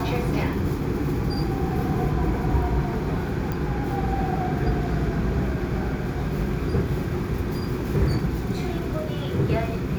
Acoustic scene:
subway